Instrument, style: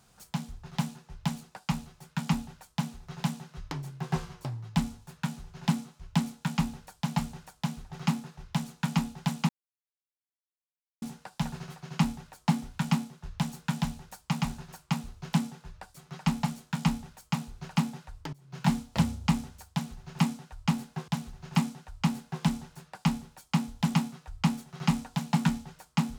drum kit, neworleans